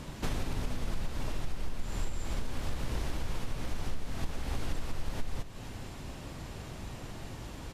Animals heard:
Brown Creeper